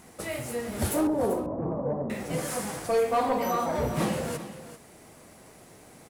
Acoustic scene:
crowded indoor